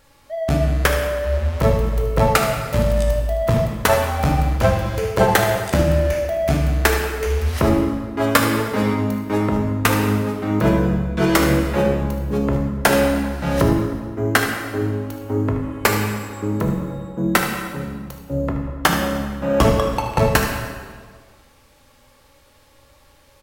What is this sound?
Bit Forest Intro music
Intro theme music of for a concept track called bit forest